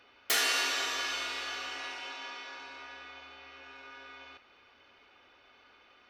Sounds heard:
crash cymbal, cymbal, percussion, musical instrument, music